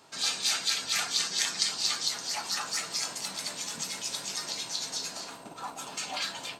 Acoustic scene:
restroom